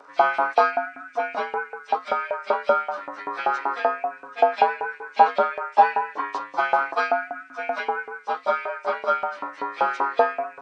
Eastern Banjo 20 - 150bpm - D - New Nation
loop, string